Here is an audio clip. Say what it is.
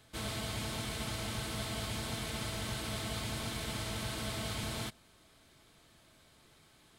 Created using spectral freezing max patch. Some may have pops and clicks or audible looping but shouldn't be hard to fix.
Atmospheric, Background, Everlasting, Freeze, Perpetual, Sound-Effect